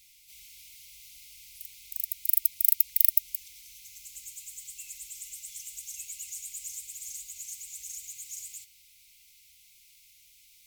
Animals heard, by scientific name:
Barbitistes yersini